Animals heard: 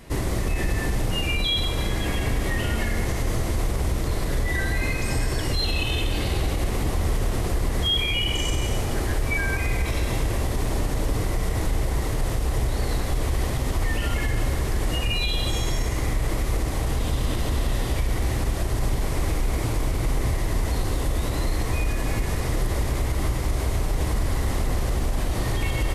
Wood Thrush